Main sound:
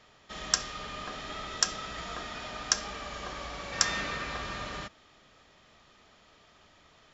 valve